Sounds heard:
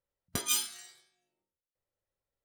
screech